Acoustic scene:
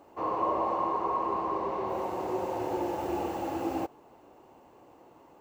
subway station